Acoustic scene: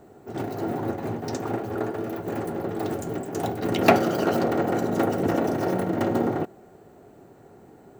restroom